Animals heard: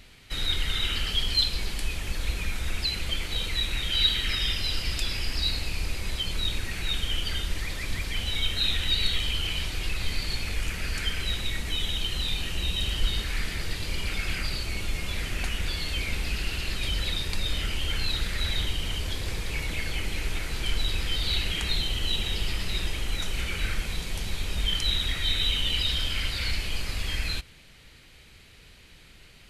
Apapane, Omao